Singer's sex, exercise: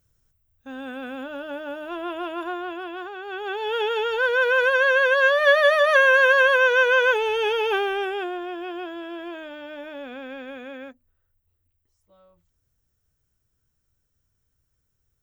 female, scales